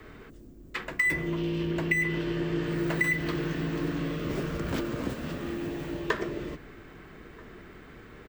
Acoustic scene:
kitchen